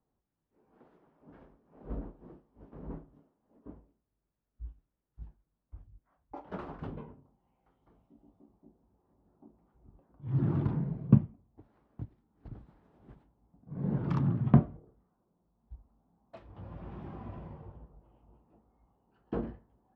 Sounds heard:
footsteps, wardrobe drawer open close, window open close